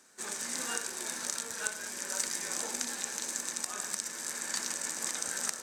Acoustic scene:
restaurant